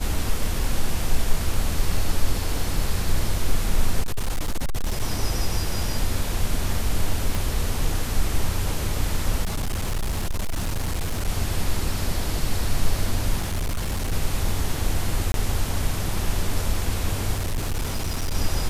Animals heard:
Dark-eyed Junco, Yellow-rumped Warbler